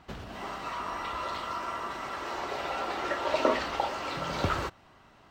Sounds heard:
running water